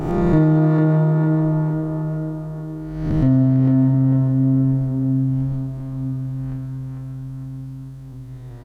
Atmospheric guitar sound
Software: Guitar Rig.
Atmospheric acoustic music with powerfull reverb effect.